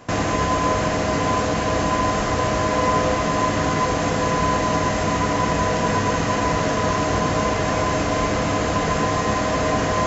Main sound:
fan